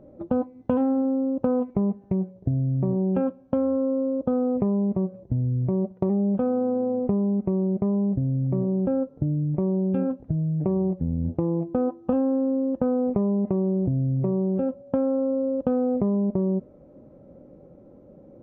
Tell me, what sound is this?
Eminor theme 84bpm
guitar, lallifraendi, simple, chords, spanish